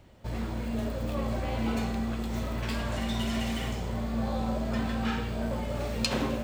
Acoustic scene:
restaurant